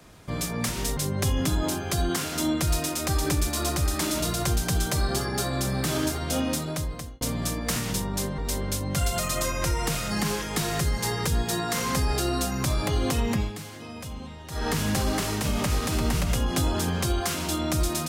Once in a Dream 2
Nice Backing Track, Project Starter. Strings, Pipe Organ, Synth and Drums.
BPM, music, synth